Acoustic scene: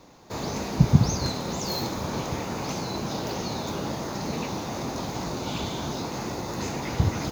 park